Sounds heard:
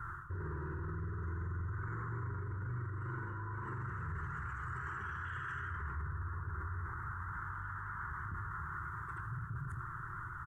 car passing by, car, motor vehicle (road), vehicle